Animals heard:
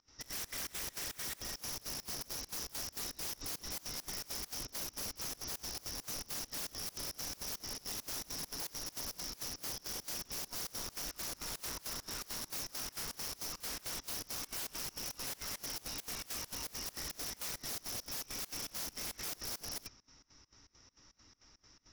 Black-faced Antthrush, Hauxwell's Thrush, Long-billed Woodcreeper, Piratic Flycatcher, Thrush-like Wren